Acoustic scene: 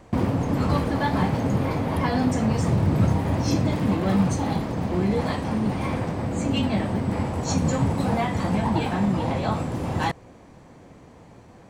bus